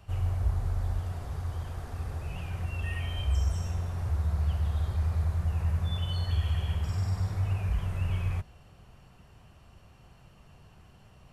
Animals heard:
American Robin, Wood Thrush